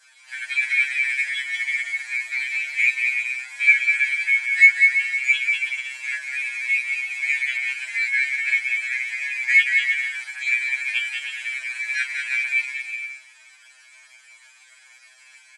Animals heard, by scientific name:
Boana bischoffi, Sphaenorhynchus surdus